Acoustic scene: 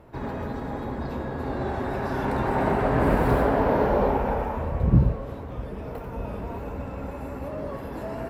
street